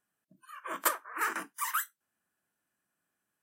Synthetic Noise - 24
Made using a ridged piece of plastic.
digital, robot, animal, strange, electric, synthetic, machine, sci-fi, metal, industrial, electronic, zip, synth, effect